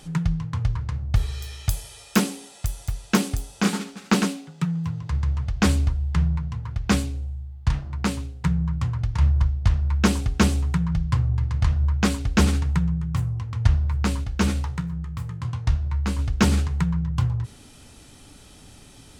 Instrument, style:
drum kit, rock